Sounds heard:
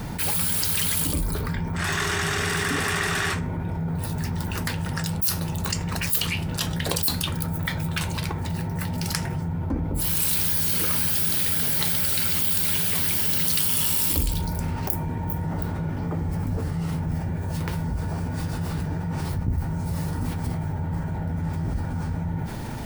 running water